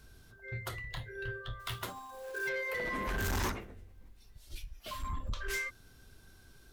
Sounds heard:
keyboard typing, phone ringing